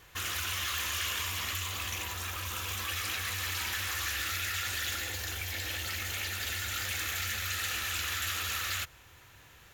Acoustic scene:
restroom